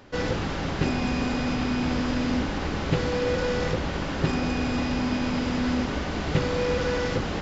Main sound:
slide rail